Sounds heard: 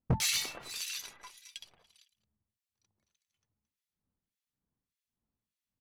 shatter, glass